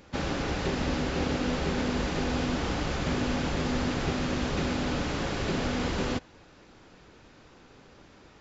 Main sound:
slide rail